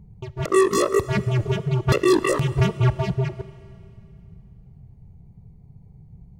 marion herrbach05
description de base: son généré sur Audacity. Onde carré. Phaser. Wahwah. changement de tempo, vitesse...
typologie: itération variée
morphologie:
-masse: son cannelé
-timbre harmonique: acide pour les aigus et brillant par la tension
-grain: basse effet rugueux, en alternace avec son haut plus lissé
- allure: chevrotement régulier, vibrato des basses
-dynamique: attaque douce mais variation abrupte
- profil mélodique: variation scalaire, effet de montagne russe, effet coupant
-profil de masse: filtrage différent selon les passages